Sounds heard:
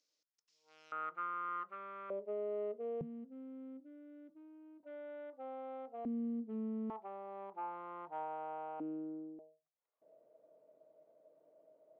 wind instrument and woodwind instrument, musical instrument, music